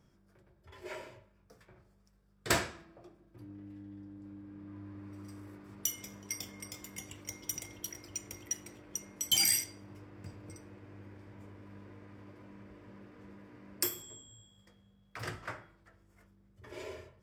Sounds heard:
cutlery dishes, microwave